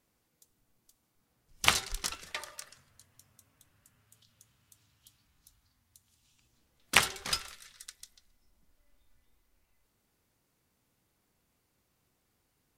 Bicycle falling over with wheel spin, 6 takes
A bicycle repeatedly dropped on grass with resulting wheel spoke spin
chain, fall, grass, spin